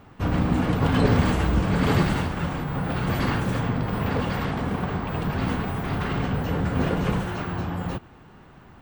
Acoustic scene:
bus